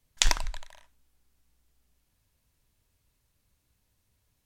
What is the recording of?
Shaking a spray paint can once